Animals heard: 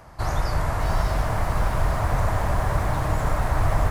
American Goldfinch